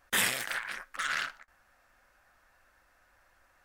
A voice sound effect useful for smaller, mostly evil, creatures in all kind of games.